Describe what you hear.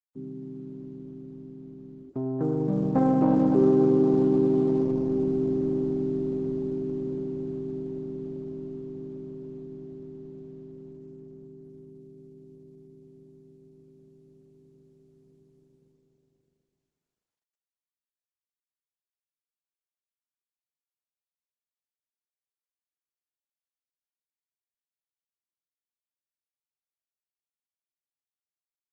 rhodes mystery bed 5
Arpeggio chord played on a 1977 Rhodes MK1 recorded direct into Focusrite interface. Has a bit of a 1970's mystery vibe to it.
chord, electroacoustic, keyboard, mysterious, rhodes, suspense, vintage